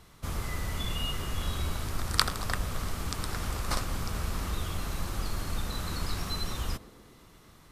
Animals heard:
Hermit Thrush, Winter Wren